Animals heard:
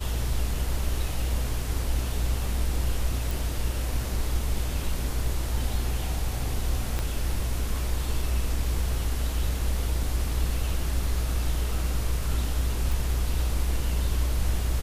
Red-eyed Vireo